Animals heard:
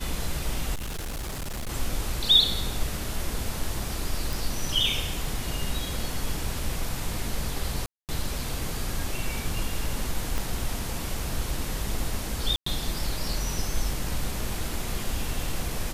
Blackburnian Warbler, Blue-headed Vireo, Common Yellowthroat, Hermit Thrush